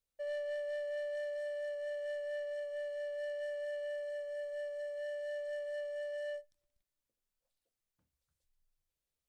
long tone vibrato pan pipe D2
d2, pan